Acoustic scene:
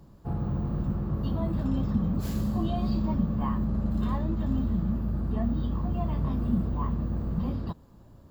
bus